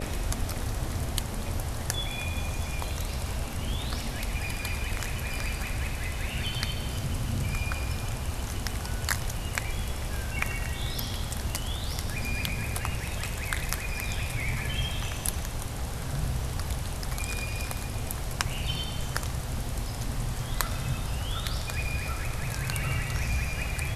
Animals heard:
American Crow, Blue Jay, Northern Cardinal, Wood Thrush